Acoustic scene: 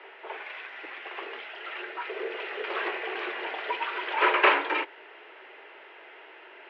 kitchen